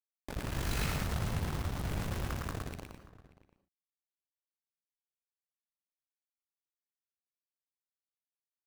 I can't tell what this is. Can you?
Swish hit (13lrs)
Normal swish hit sound. The sound consists of 13 layers. The layers have samples, and synthesis elements.
I ask you, if possible, to help this wonderful site (not me) stay afloat and develop further.
boom, boomer, cinematic, effect, film, filmscore, fx, game, hit, impact, interface, metal, motion, move, movie, riser, riser-hit, score, sfx, sound, sounddesign, stinger, swish-hit, swoosh, trailer, transition, whoosh, woosh, woosh-hit